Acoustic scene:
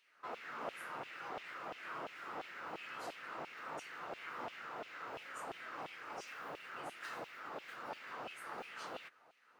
subway